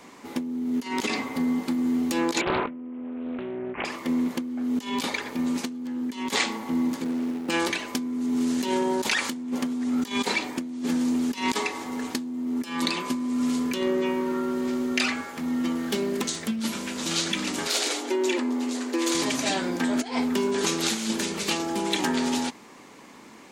Dark Stringz
Uneek guitar experiments created by Andrew Thackray